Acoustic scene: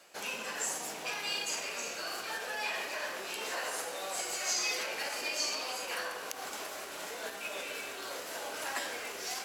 subway station